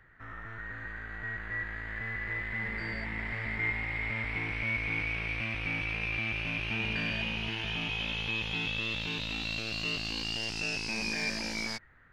UFOs over Antarctica
UFOs are passing over Antarctica.
2 layered malstroem patches, faded in and faded out.